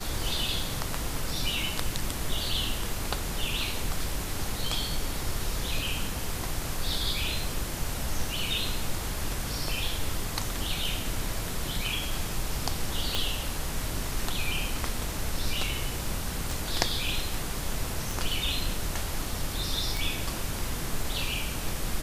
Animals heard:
Red-eyed Vireo